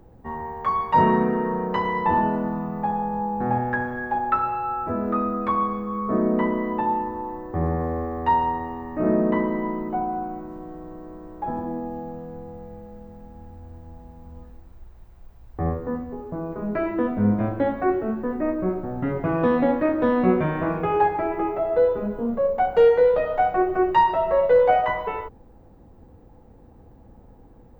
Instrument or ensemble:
solo piano